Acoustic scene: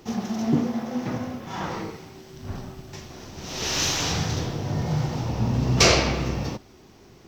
elevator